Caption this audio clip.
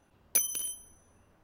Metal nail falling: The sound of a single long metal nail being dropped and impacting a hard ground, impact sounds. This sound was recorded with a ZOOM H6 recorder and a RODE NTG-2 Shotgun mic. No post-processing was added to the sound. This sound was recorded by someone dropping one long metal nail onto a hard ground on a quiet, sunny day, while being recorded by a shotgun mic.